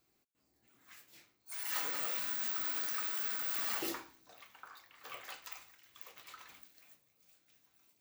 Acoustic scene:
restroom